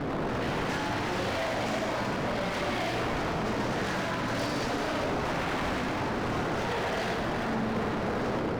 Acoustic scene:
cafe